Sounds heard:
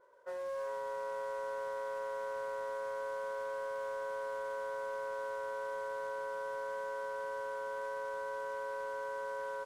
wind instrument and woodwind instrument, musical instrument, music